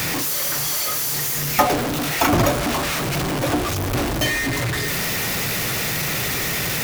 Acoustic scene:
kitchen